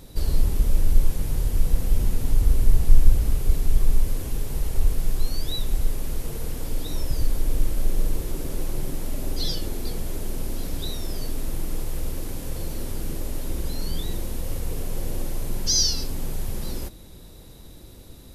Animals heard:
Hawaii Amakihi